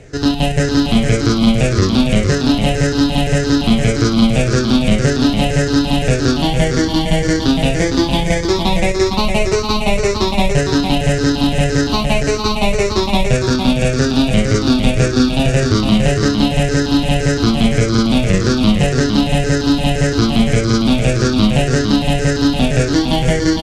Lost Moon's -=- Miners Task
8bit bass line kind of wonky but with a few catch's
blix, chip